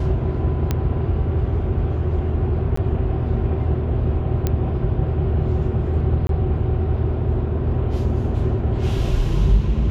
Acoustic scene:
bus